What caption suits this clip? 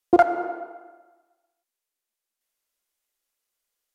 MA SFX Console 4
Sound from pack: "Mobile Arcade"
100% FREE!
200 HQ SFX, and loops.
Best used for match3, platformer, runners.
soundeffect, abstract, sound-design